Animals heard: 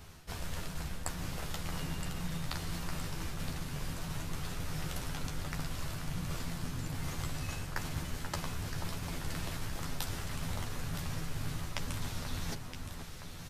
Blackburnian Warbler, Hermit Thrush, Ovenbird